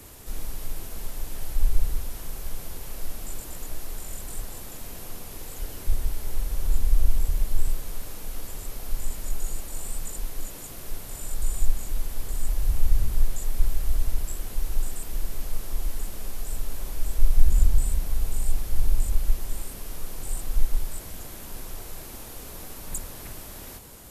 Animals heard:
White-crowned Sparrow